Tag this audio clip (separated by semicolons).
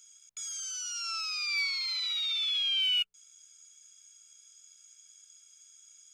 gameboy; nintendo; sega